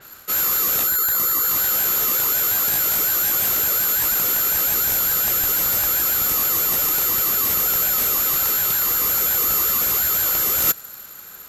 I ran the effect sends from my behringer mixer into the inputs after passing through a zoom bass processor. I added in static from a small radio to track 3 and sent that through the loop as well. I am cool.